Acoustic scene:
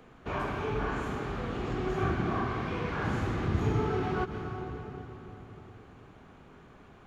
subway station